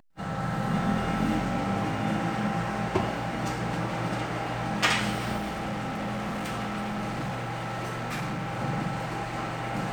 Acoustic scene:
cafe